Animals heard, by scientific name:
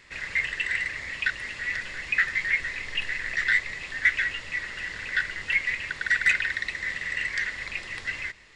Boana bischoffi, Sphaenorhynchus surdus